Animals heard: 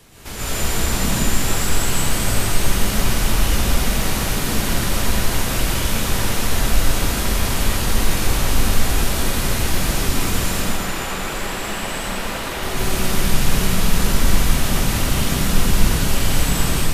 Golden-crowned Kinglet, Red-breasted Nuthatch, Western Tanager